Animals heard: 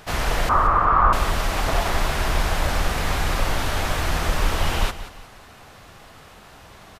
Red-eyed Vireo